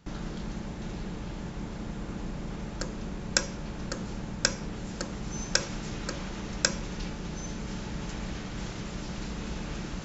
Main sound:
valve